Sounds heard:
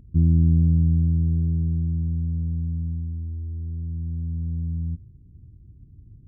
bass guitar, guitar, plucked string instrument, musical instrument, music